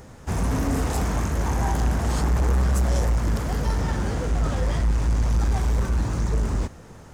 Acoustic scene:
residential area